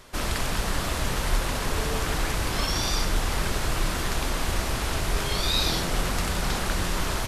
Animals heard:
unidentified bird